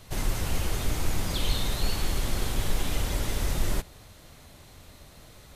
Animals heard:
Blue-headed Vireo, Eastern Wood pewee, Red-eyed Vireo, Unknown